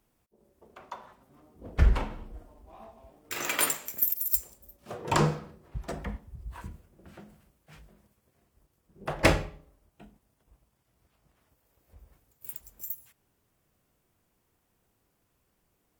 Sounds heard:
door open close, footsteps, keychain